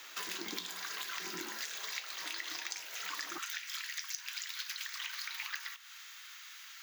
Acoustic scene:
restroom